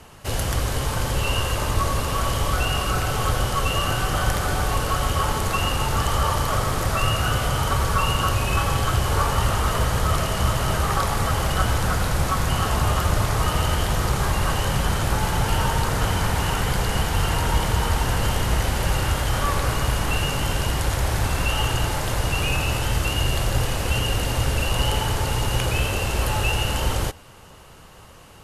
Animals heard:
Canada Goose